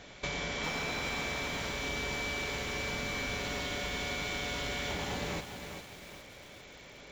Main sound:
pump